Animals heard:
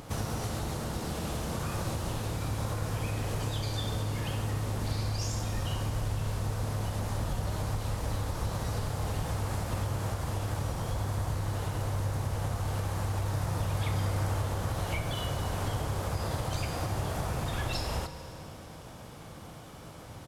Gray Catbird